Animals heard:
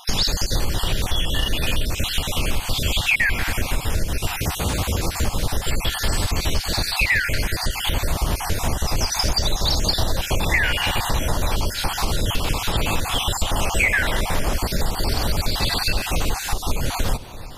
Blackburnian Warbler, Chestnut-sided Warbler, Ovenbird, Pine Warbler, Red-eyed Vireo, Scarlet Tanager, Veery, Wood Thrush